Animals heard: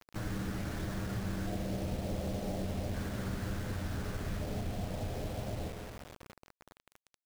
Gray Catbird